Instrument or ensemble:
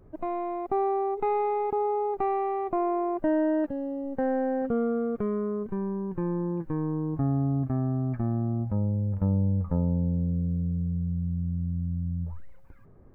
electric guitar